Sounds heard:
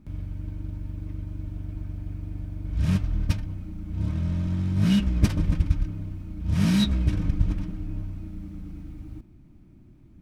accelerating and revving and vroom, car, motor vehicle (road), vehicle, engine